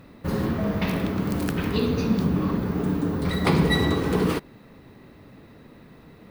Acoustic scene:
elevator